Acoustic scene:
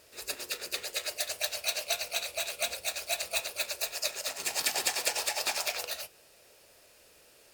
restroom